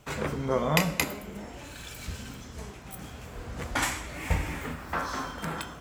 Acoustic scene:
restaurant